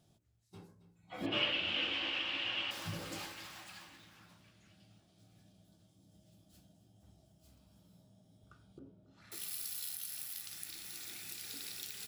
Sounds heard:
running water, toilet flushing